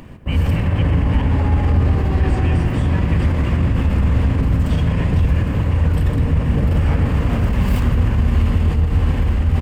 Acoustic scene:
bus